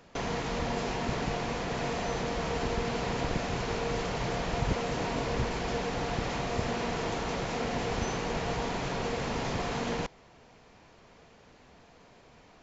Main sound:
fan